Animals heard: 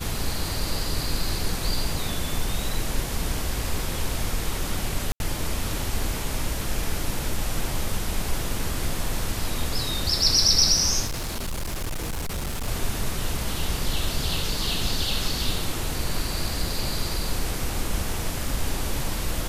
Black-throated Blue Warbler, Eastern Wood pewee, Ovenbird, Pine Warbler